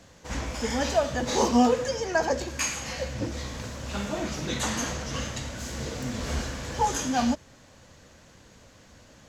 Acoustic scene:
restaurant